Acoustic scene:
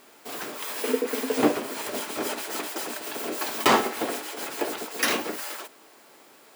kitchen